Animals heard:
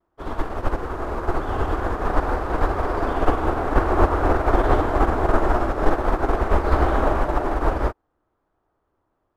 Red-eyed Vireo